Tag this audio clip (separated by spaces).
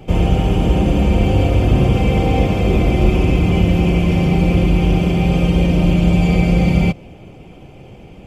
pad dreamy drone soundscape ambient multisample evolving artificial smooth divine